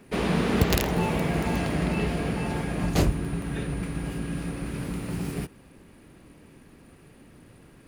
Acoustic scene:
subway station